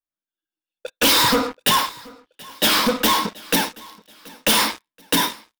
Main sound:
cough